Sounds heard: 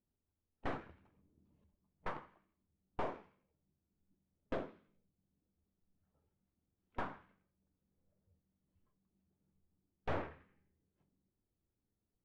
hands